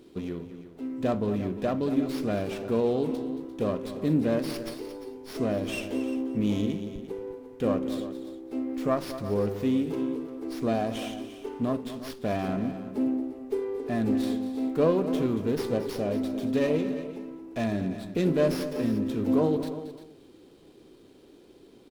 Invest Into Gold Spam Ad
There once was a spammer
With acceptable grammar
His message was boring
A crap deal he was whoring
I just pressed "delete"
And then tried to repeat
His annoying feat
And I added a beat.
This is a homage to being a volunteer user generated content moderator. It is a poorly acted vocal ad read for a fake website to go to and waste money on gold.
ad, advertisement, english, language, male, man, scam, spam, untrustworthy, voice